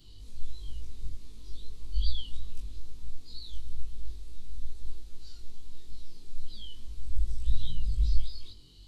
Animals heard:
Hawaii Amakihi